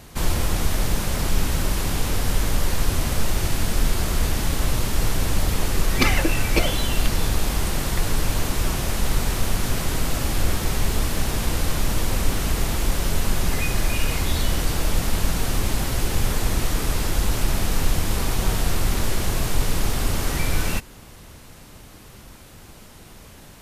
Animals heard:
Swainson's Thrush